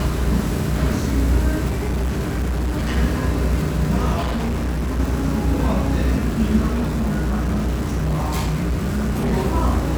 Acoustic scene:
restaurant